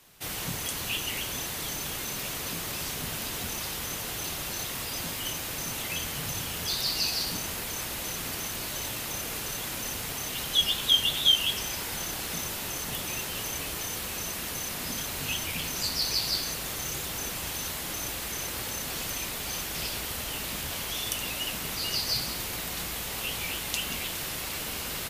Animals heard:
African Pied Wagtail, Common Bulbul